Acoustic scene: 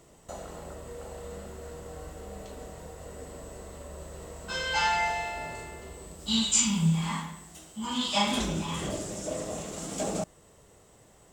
elevator